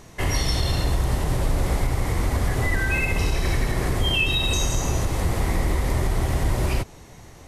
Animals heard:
Wood Thrush